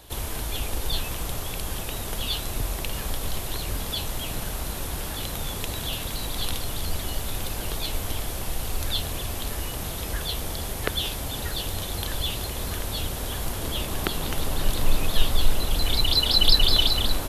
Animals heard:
Erckel's Francolin, Hawaii Amakihi